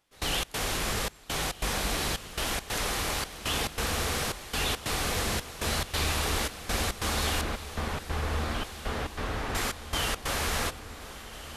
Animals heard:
Red-eyed Vireo